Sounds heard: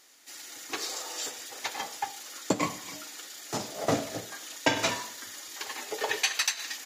cutlery dishes, running water